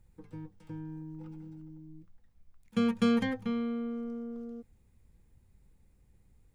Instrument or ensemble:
acoustic guitar